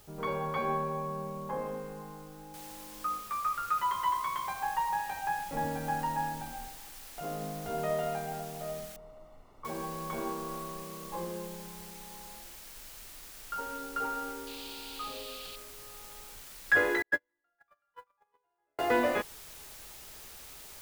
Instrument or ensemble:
solo piano